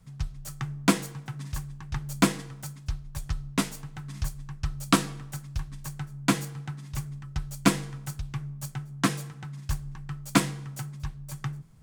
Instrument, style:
drum kit, rock